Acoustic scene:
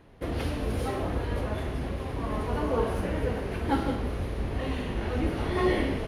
subway station